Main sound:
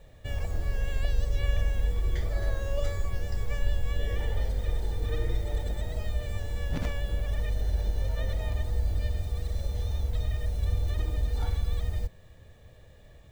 mosquito